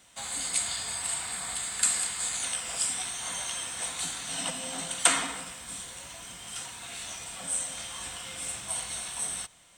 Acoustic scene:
cafe